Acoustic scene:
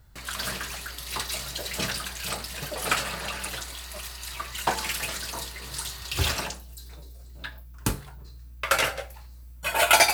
kitchen